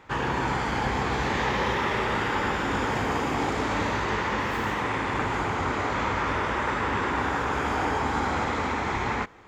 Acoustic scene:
street